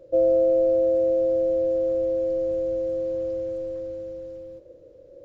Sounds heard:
mallet percussion, percussion, musical instrument, music